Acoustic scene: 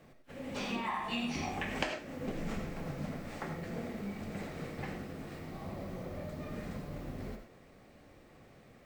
elevator